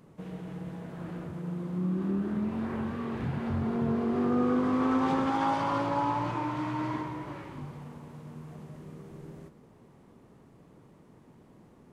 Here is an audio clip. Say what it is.
003[laguna.seca]102818
Laguna Seca GT Race, 3 minutes of audio from the Corkscrew.